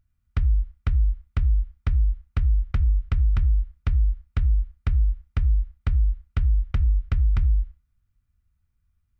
Silene Drums 120 01
Electronic rock rhythm soft distorted and compressed
beat, drum, loop